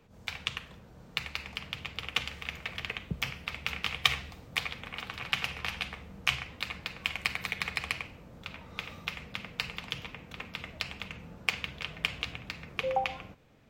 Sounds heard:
keyboard typing, phone ringing